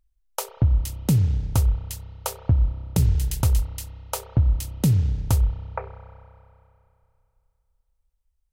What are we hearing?
SlowZouk2 64 BPM
Slow zouk drum beat loop
drum, loop, zoul, slow, beat